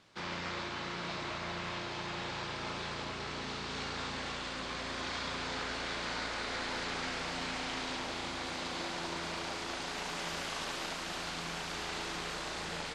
police chopper4 cat puke
Police helicopter and a dozen cop cars, including a K-9 unit searching the hood, recorded with DS-40 and edited in Wavosaur. Cops circling the block in cars as chopper passes overhead from the balcony.